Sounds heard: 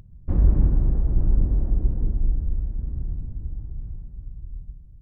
thunder, explosion, thunderstorm